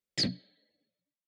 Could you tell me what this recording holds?
Dist Pick Cherp5
A pick slide scrape down the strings but as fast as a strum.
distorted-guitar, extras, guitar, miscellaneous